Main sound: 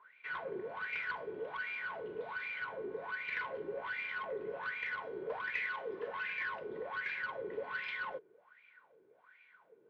pump